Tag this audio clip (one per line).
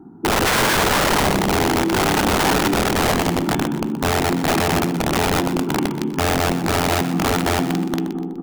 loop
ambient